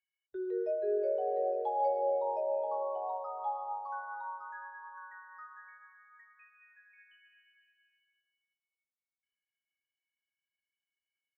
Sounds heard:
mallet percussion, percussion, musical instrument, music